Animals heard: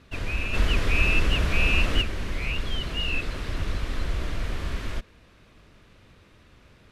Chinese Hwamei, Hawaii Amakihi